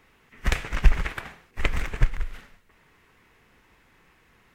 Content warning
Birds flying. Flapping wings.
Pájaros volando. Batiendo las alas.
Birds, Fly, Pajaros, Volando, Wings